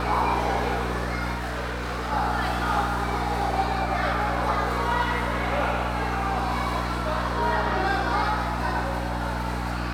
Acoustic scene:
crowded indoor